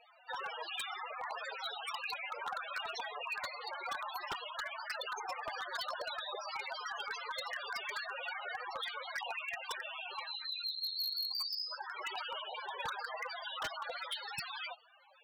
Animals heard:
Yellow-rumped Warbler